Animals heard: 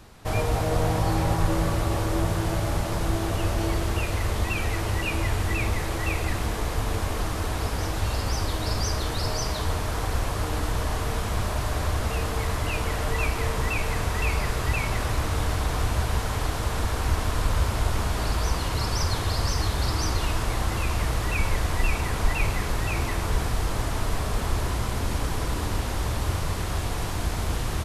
Common Yellowthroat, Gray Catbird, Northern Cardinal